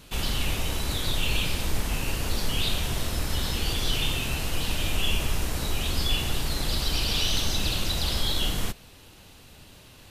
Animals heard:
Black-throated Blue Warbler, Black-throated Green Warbler, Eastern Wood pewee, Ovenbird, Red-eyed Vireo